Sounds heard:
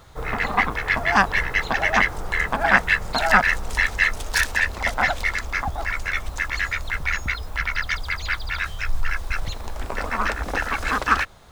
fowl, livestock and farm animals and working animals, animal